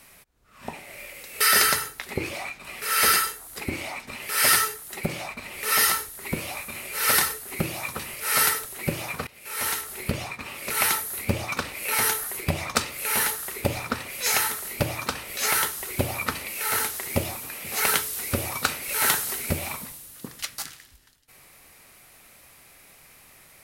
inflating-tires2
On the recording you will hear small tire inflated by the pump.